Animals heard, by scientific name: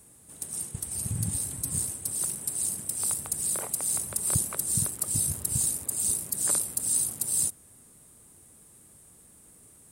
Chorthippus mollis